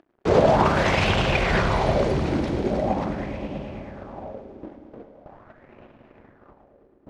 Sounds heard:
boom, explosion